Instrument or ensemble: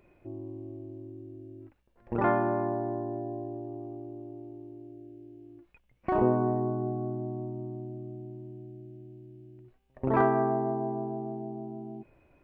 electric guitar